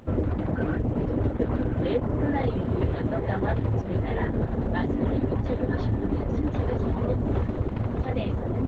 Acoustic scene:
bus